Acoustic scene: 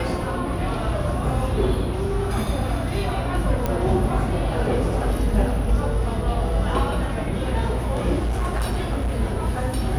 cafe